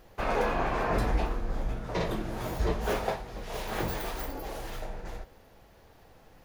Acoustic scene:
elevator